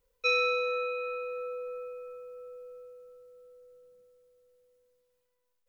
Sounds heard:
glass